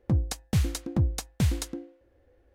A nice house beat. I really like this one. They were all arranged in LMMS.
thanks for listening to this sound, number 67303
beat, loop, house, break, bpm, 138